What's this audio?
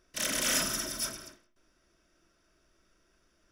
Broken Magic Spell
Slinky-based failed magic spell.
Recorded with a Zoom H2. Edited with Audacity.
Plaintext:
HTML:
magic, rpg, evil, game, spell, fail, bad, broken, game-design, spellcaster, failure, failed